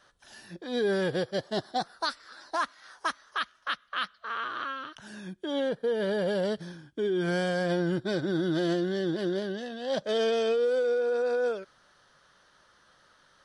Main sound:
laughter